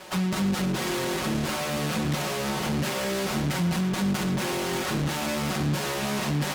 REV GUITAR LOOPS 5 BPM 133.962814
13THFLOORENTERTAINMENT, 2INTHECHEST, DUSTBOWLMETALSHOW, GUITAR-LOOPS, HEAVYMETALTELEVISION